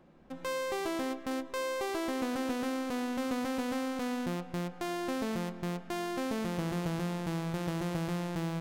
Part of the Epsilon loopset, a set of complementary synth loops. It is in the key of C major, following the chord progression Cmaj7 Fmaj7. It is four bars long at 110bpm. It is normalized.
synth, 110bpm